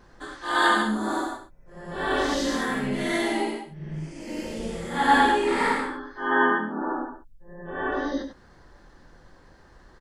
A shuffled, looped and processed sample from the spectrum synth room in Metasynth. There original sample has been sped up, and the highs have been emphasized for a breathy effect. The original input was myself singing part of the song Hello by Dragonette.
dragonette, hiss, spectrum-synthesizer, loop, metasynth, processed-voice, voice, female-voice, voice-sample